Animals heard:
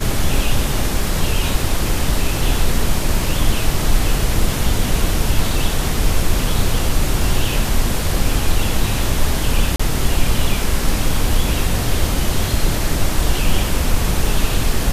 Red-eyed Vireo